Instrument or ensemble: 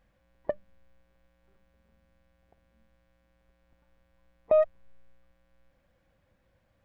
electric guitar